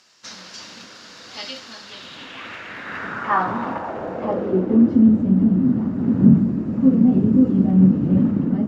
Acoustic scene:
bus